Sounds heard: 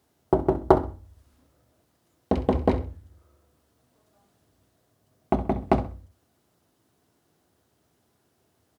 knock, door, domestic sounds and home sounds